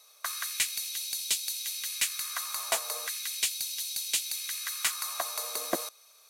kuzman909 pss 190 rocknroll beat through sh 101 filter rwrk
i just speed up the beat, edited, filtered, compressed and gentle-distorted, it can be an useful hihat guideline for a drum and bass track. (strange: if i tag "d&b", the '&' is missed, it show 'd' and 'b' as individual tags)
hipass, drum, cutoff, dj, loop, guideline, filter, backline, breakbeat, tweak, hihat, break, upbeat, dnb, beat, club, remix, electro, soundesign, processing, hh, producer, drumloop